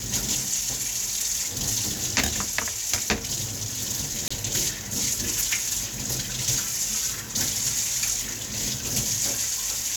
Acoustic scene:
kitchen